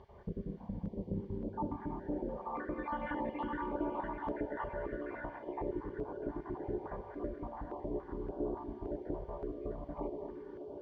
Ominous and Deep Ambience
I was just going through my sounds, when I decided "Hey... I'm gonna release this." So here you all go! I'm really proud of how this turned out. This, as you can tell, is a deep eerie ambience loop. It can be used for anything you want. I like to leave things up to the imagination of the audience.
HOW IT WAS MADE:
Software used:
-FL Studio 20
-Harmor
-Harmless
-Fruity Parametric EQ 2
-ValhallaRoom
So basically what I did was get a low pitch sawtooth waveform, put it through some effects like harmonization, a low pass filter with high resonance, a phaser, and a load of distortion. The main synth is made with Harmor. (Yes, this is all one synth. It just has a lot of dynamics.) I then processed it with some EQing. What made this sound what it is would be the reverb. I put 2 layers of ValhallaRoom on the synth. One has a very short decay time, and gives it texture. The other gives it the atmosphere. To add some more depth, for the final touch, I layered a sub-bass underneath it.